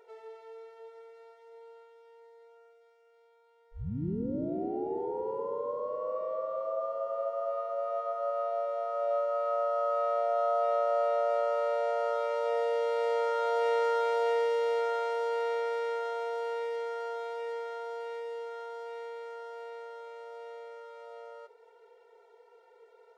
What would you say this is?
This is a really fast Synth of a Sentry Defender and a Thunderbolt 1000T both in 30 second alert. This is my first try at a Sentry Defender so please dont post negative comments. Soon there will be an outburst of Synths as i haven't filled requests in a while.
-Siren Boy
-MSS & More Team